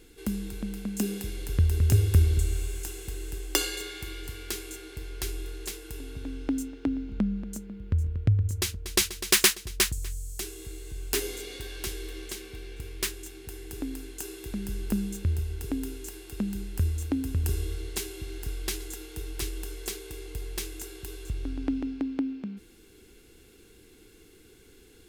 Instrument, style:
drum kit, latin